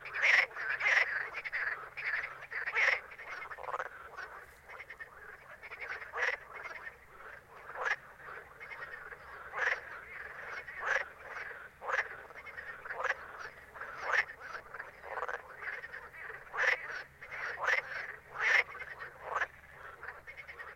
Grenouilles Ruaudin nuit 2013 3
Une colonie de grenouilles à une heure du matin, sur une mare à côté du Mans.
On entend quelques bruits de circulation dans le fond, mais les grenouilles étaient très proches.
Frogs recorded near Le Mans, France. Though we can still hear things in the background, the frogs were very close to the microphone.
swamp, France, frogs, field-recording, nature